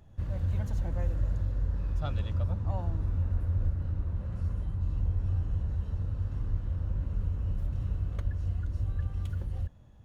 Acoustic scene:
car